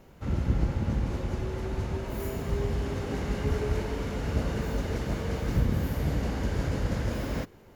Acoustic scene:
subway station